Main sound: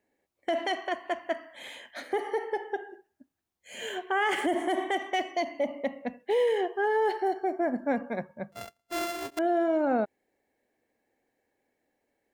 laughter